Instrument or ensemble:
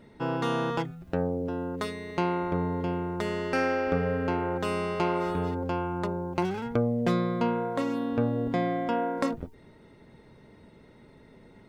acoustic guitar